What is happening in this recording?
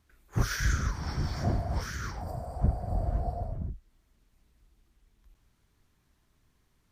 wind breeze swoosh air gust